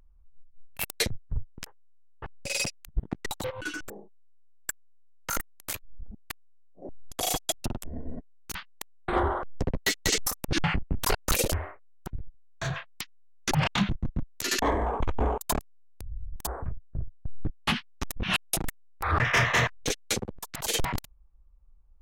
John, don't move the audiokitchenware... it is driving me crazy!
My machine seems to shove around things in the kitchendrawer